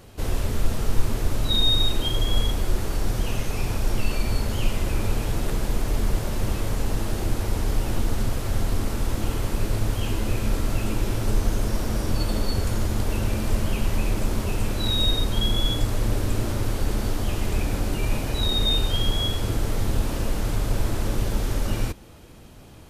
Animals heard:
American Robin, Black-capped Chickadee, Black-throated Green Warbler